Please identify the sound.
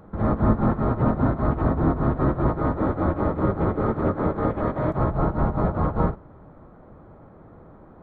Waves of suspense
A loopable, rhythmic sound clip, meant to play in the background of a scene.